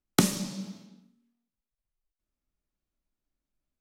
Snare Of God Wet 026
realistic, drumset, set, drum, kit